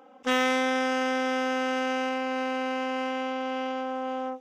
Alto Sax C4
The C4 note played on an alto sax
alto-sax, jazz, instrument, sampled-instruments, woodwind, sax, music, saxophone